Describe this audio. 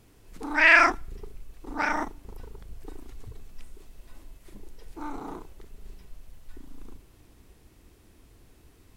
kot miauczaco mruczacy [Cats purr meow]
Rozmowa z moją kocicą. Albo jej opowieść. A może prośba o przytulenie? O jedzenie?
[My cat's story. Is she asking for something? Maybe for a hug? Oe something to eat?]
ZOOM H5